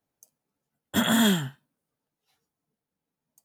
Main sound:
throat clearing